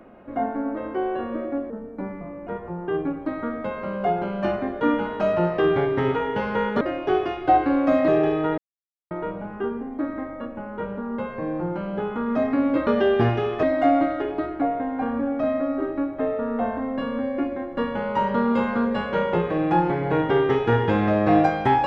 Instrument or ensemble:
solo piano